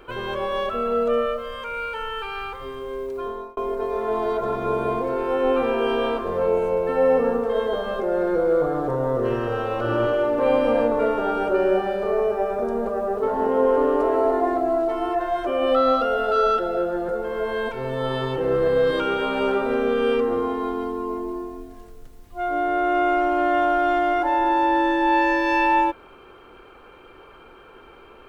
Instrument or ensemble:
wind octet